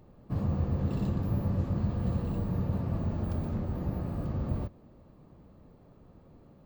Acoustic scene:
bus